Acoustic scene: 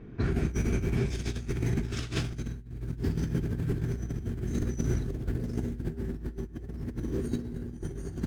residential area